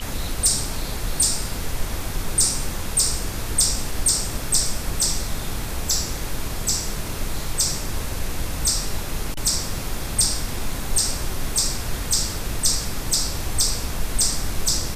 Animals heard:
Black-throated Blue Warbler, Eastern Chipmunk